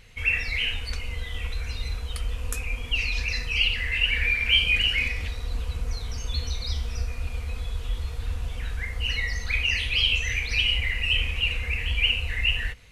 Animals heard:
Hawaii Amakihi, Red-billed Leiothrix